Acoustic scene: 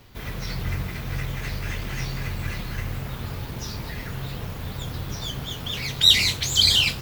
park